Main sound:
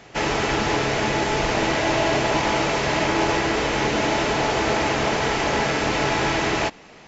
fan